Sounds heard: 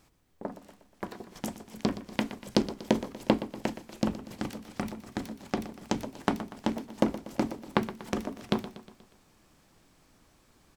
run